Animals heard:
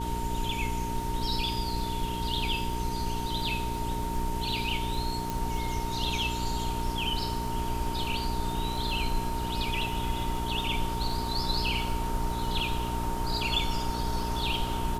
Black-capped Chickadee, Blackburnian Warbler, Eastern Wood pewee, Hermit Thrush, Red-eyed Vireo